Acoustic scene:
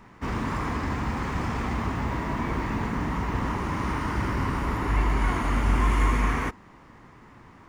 street